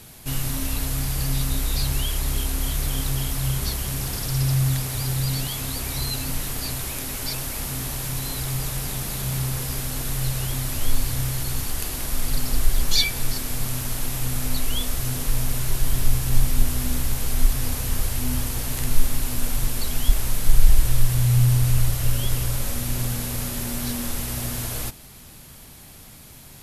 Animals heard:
Black Francolin, Hawaii Amakihi